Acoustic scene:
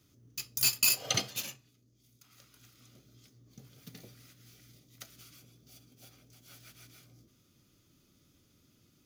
kitchen